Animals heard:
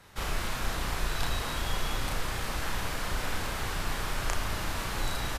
Black-capped Chickadee